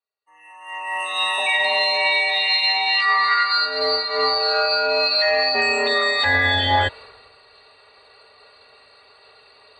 This is an impression of water. It is created with the Clavia Nord Micro Modular and processed with a Boss SE-50. 'Water' consists only of sine-waves, that represent its fluidness.
As water can be steam, rain as well as ice, the waves are modulated
into a different spectrum. Water is affected by the other elements.
ambient, competition, elements, soundscape, water